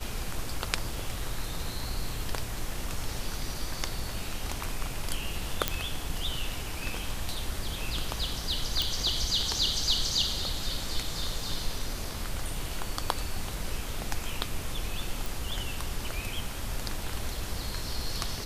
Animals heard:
Black-throated Blue Warbler, Black-throated Green Warbler, Ovenbird, Scarlet Tanager